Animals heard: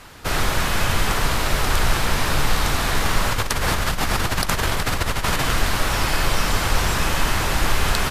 Black-throated Blue Warbler